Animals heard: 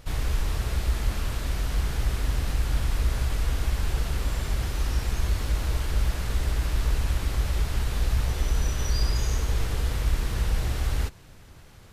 Black-throated Green Warbler, Brown Creeper